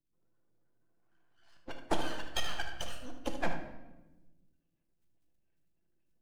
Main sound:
cough